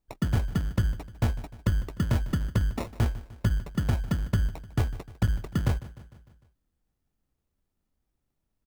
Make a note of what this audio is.
A distorted 909 disco loop